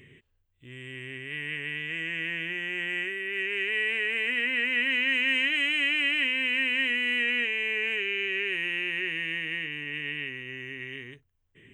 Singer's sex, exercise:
male, scales